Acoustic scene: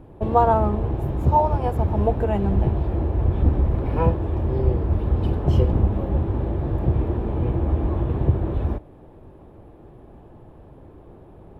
car